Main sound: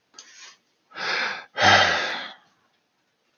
sigh